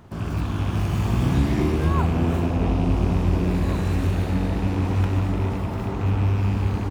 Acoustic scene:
street